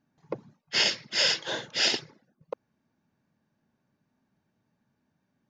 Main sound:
sniff